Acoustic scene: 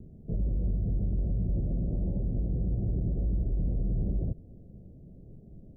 car